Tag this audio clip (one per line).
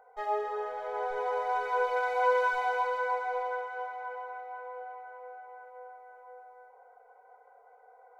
soft
ambient
liquid
jungle
synth
pad
sombre